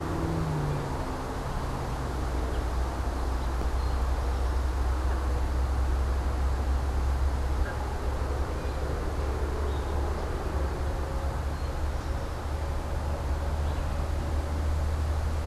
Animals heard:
Eastern Towhee, Gray Catbird